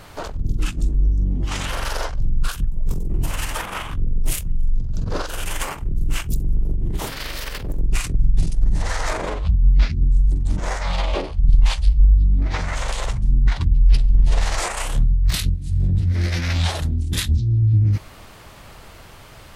Morph Neuro Bass
Generic bass processed with foley using Zynaptiq Morph 2, and then resampled and sent through that again, but with a timestretched version of itself.